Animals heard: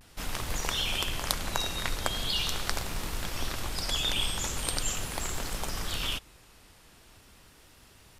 Black-capped Chickadee, Blackburnian Warbler, Red-eyed Vireo